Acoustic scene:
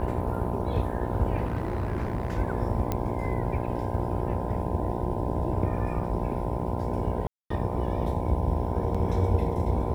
residential area